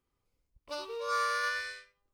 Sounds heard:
harmonica, musical instrument, music